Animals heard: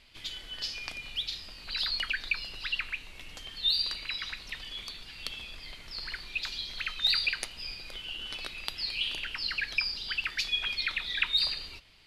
Apapane, Iiwi, Omao